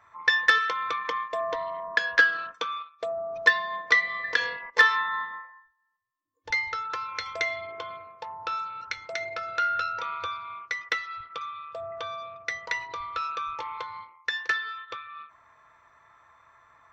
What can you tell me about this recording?
An old music box playing 3 times.
Antique, Bell, Bells, Box, Dial, Music, Ring